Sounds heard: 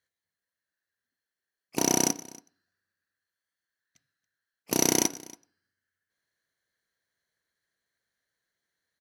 tools